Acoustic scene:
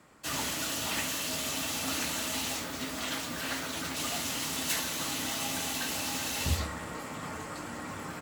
restroom